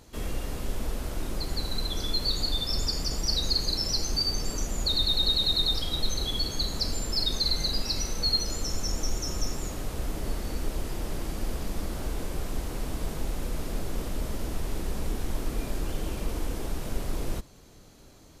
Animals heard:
Black-throated Green Warbler, Hermit Thrush, Winter Wren, Yellow-rumped Warbler